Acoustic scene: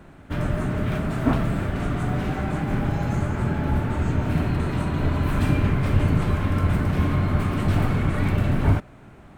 bus